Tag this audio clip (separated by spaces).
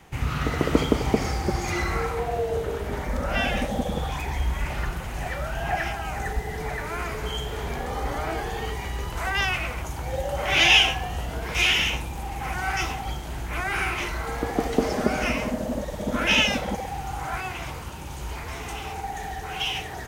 scary ambience